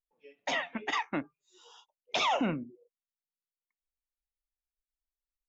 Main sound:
cough